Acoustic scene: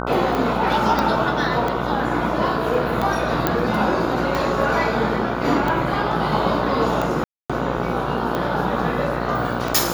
restaurant